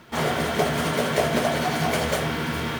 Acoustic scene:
restroom